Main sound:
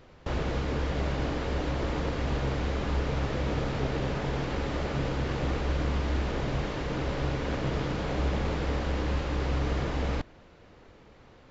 fan